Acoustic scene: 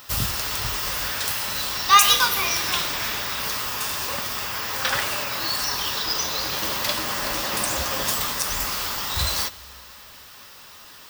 residential area